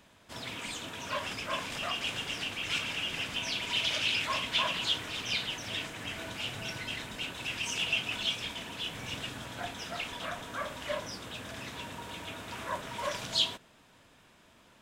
20160719 afternoon.rural.54
Afternoon ambiance in an orchard at a central Spanish country house: birds chirping and fluttering (mostly House Sparrow), sheep bells in background. Recorded near Madrigal de la Vera (Cáceres Province, Spain) using Audiotechnica BP4025 > Shure FP24 preamp > Tascam DR-60D MkII recorder.
orchard, field-recording, summer, bells